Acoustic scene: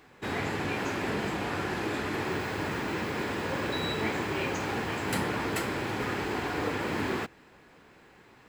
subway station